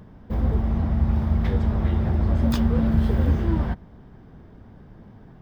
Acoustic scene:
bus